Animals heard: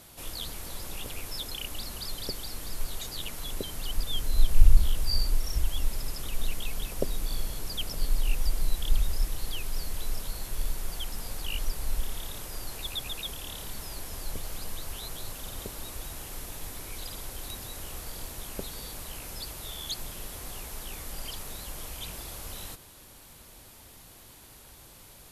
Eurasian Skylark, Hawaii Amakihi